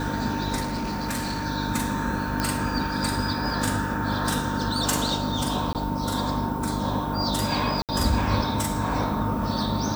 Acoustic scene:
park